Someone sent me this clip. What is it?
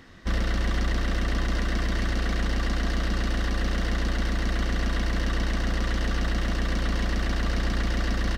Engine On Fiat Panda 2007 External 01
2007, Engine, external, Fiat, On, Panda